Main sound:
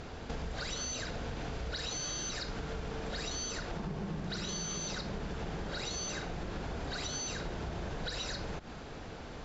slide rail